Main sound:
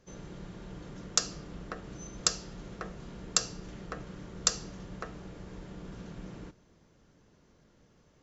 valve